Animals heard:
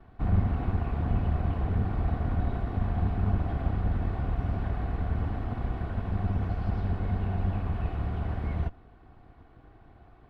Baltimore Oriole